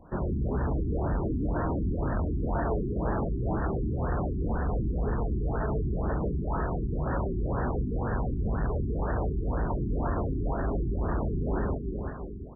ambience, St Petersburg, bank of Neva, Peter and Paul fortress, small crowd, water lapping
ambience, field-recording, St-Peterburg